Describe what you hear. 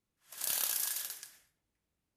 window-blinds-raise-02
Raising window blinds.
slide, sliding, curtain, squeak